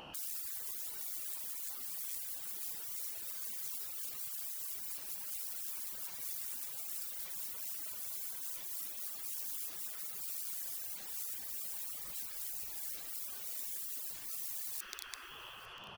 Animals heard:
Swamp Sparrow